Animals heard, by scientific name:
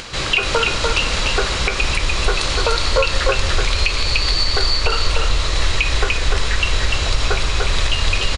Boana faber, Elachistocleis bicolor, Sphaenorhynchus surdus